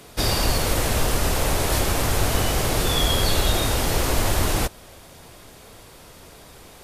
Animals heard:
Hermit Thrush, Orange-crowned Warbler